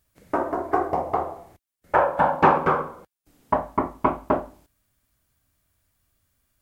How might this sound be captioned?
Knock Sound
Three different knocks on wood door.
knock, door-knock, wood-door